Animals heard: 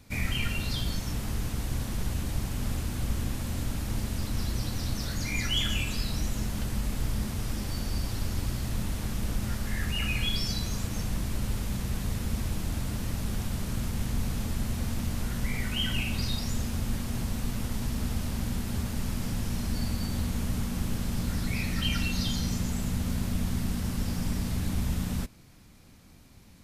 Black-throated Green Warbler, Blackburnian Warbler, Swainson's Thrush, Yellow-rumped Warbler